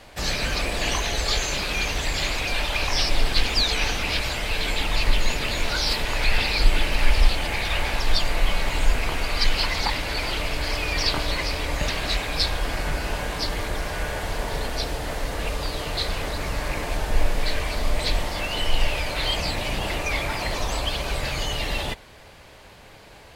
Lots of skylarks
EDIT: Starlings, not skylarks!!
The sound of a lot of starlings, sitting in trees just about 150 m away from where i was standing. In the background the farmers are busy in the fields harvesting, so you might hear some noise from tractors. This was recorded from my garden, with a Sony minidisc MZ-R30 with binaural in-ear microphones.